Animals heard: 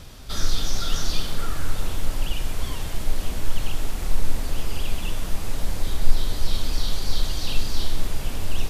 Ovenbird, Red-eyed Vireo